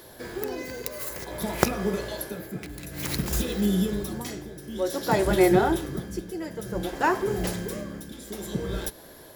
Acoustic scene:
restaurant